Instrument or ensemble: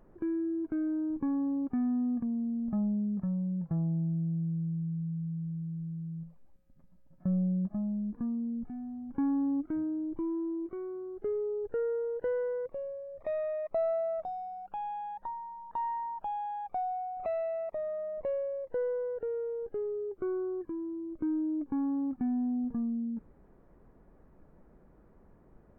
electric guitar